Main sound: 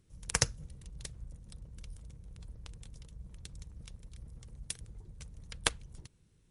fire